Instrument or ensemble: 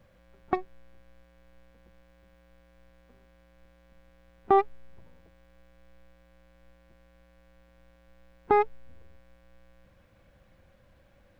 electric guitar